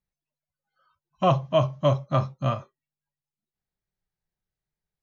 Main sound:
laughter